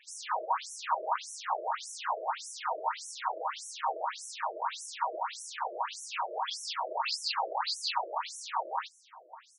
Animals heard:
Pine Warbler, Red-eyed Vireo, Scarlet Tanager